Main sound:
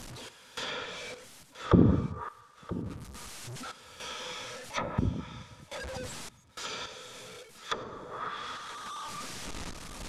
sigh